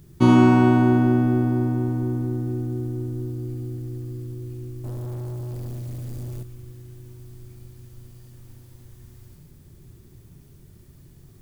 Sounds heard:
acoustic guitar, guitar, plucked string instrument, musical instrument, music